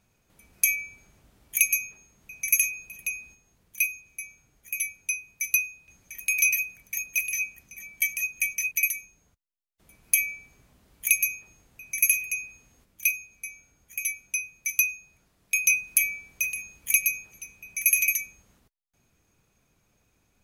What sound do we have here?
Two small, 20mm diameter reindeer bells mixed into single file. Recorded with Zoom H1
Bell, reindeer, small-bell